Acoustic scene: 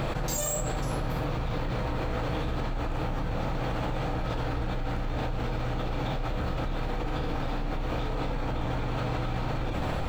elevator